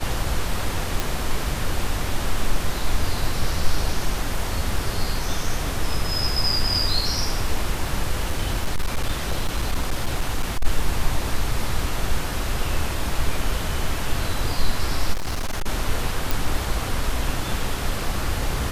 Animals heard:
Black-throated Blue Warbler, Black-throated Green Warbler